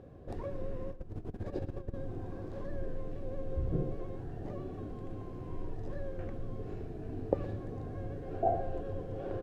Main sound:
mosquito